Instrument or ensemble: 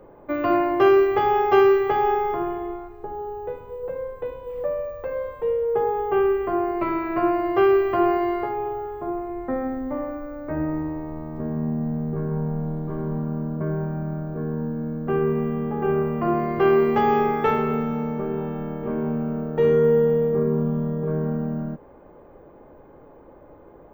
solo piano